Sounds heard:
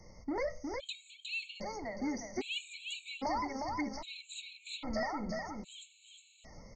yell, shout, human voice